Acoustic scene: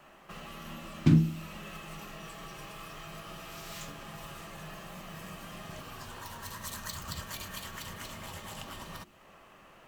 restroom